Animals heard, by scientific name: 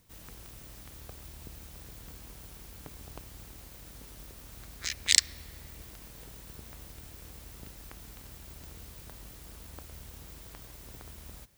Parasteropleurus perezii